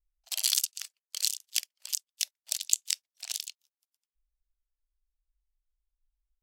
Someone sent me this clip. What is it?
candy wrapper bite chew A
biting into a plastic candy wrapper and then chewing. tastes like chicken!
bite, candy, chew, wrapper